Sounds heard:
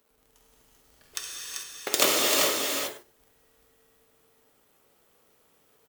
telephone, alarm